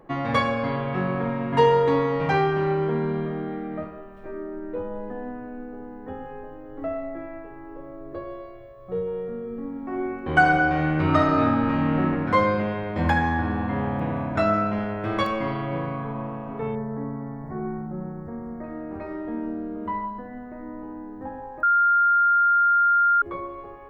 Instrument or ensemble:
solo piano